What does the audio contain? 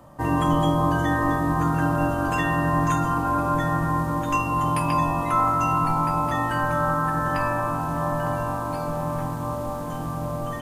Crystal Bowls and Gong, short track
Set of crystal singing bowls mixing variance of notes with 30" diameter Zildjian gong. Recorded with Zoom H4N placed 6 feet at front center 1 foot from floor, bowls and gong set up in a semi-circle on floor.
ambient-music, relaxation, healing-music, meditation-music, gong, crystal-singing-bowls